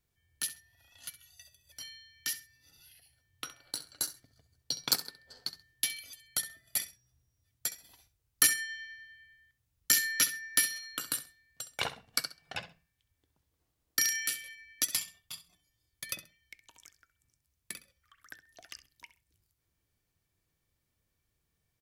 Various utensils clinking on wine glasses. Great for layering.